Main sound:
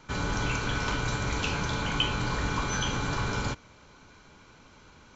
pump